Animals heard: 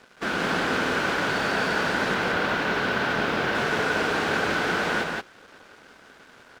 Black-throated Green Warbler